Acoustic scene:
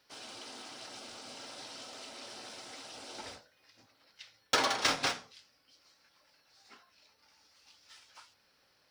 kitchen